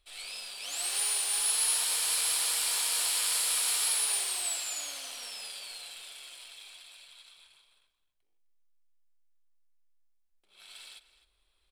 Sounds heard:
drill, power tool, tools